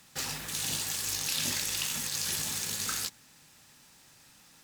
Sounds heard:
running water